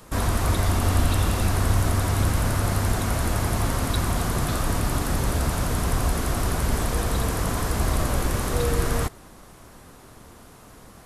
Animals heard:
Mourning Dove